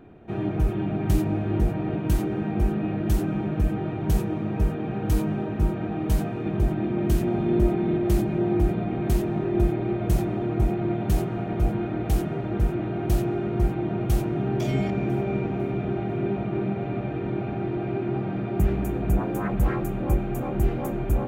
A slightly uplifting ambient loop inspired by Mirror's Edge